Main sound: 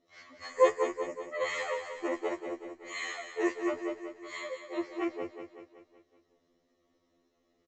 laughter